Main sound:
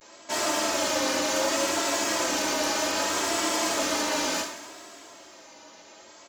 fan